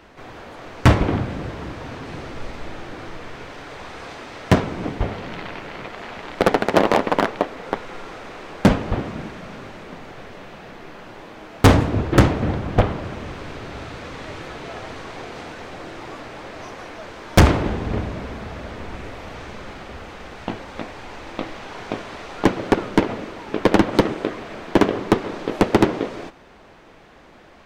Summer Fireworks on the Beach
Friday night firework display in Bournemouth, UK. August 13th 2021. Field Recording of the whole display on the pier. From about a kilometre distance. Waves on the beach, crowds. Some wind noise. Applause at the end. Zoom H4n Pro woth Rode Videomic.
Field-Recording, beach, Crowd, Fireworks, summer, Bournemouth, evening, West-Cliff